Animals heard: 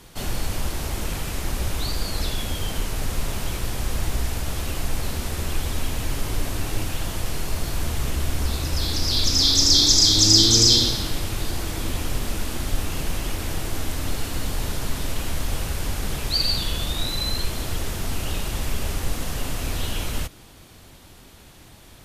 Eastern Wood pewee, Ovenbird, Red-eyed Vireo